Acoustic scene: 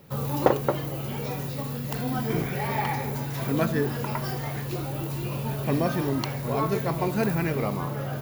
restaurant